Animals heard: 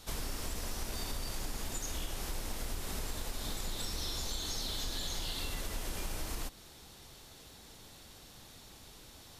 Black-capped Chickadee, Black-throated Green Warbler, Hermit Thrush, Ovenbird